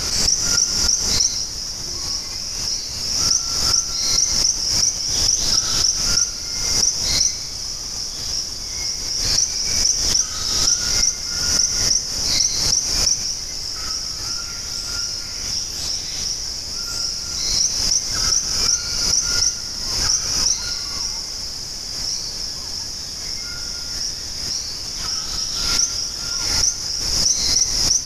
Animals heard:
Dusky-capped Greenlet, Golden-crowned Spadebill, Gray Antbird, Hauxwell's Thrush, Purple-throated Fruitcrow, Screaming Piha, White-crested Spadebill, White-throated Toucan